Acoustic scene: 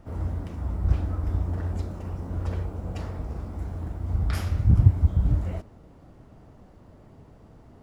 residential area